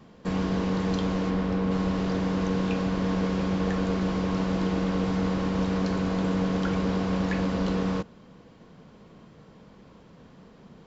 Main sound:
pump